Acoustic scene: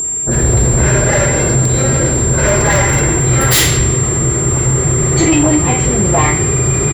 subway